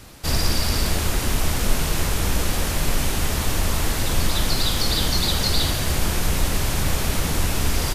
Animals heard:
Dark-eyed Junco, Ovenbird